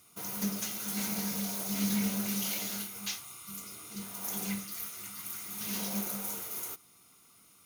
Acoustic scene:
restroom